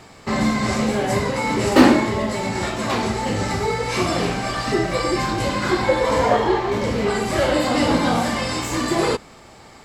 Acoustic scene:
cafe